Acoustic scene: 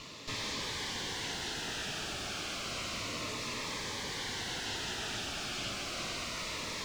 restroom